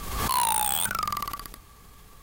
The wonderful sound made by running a finger along a comb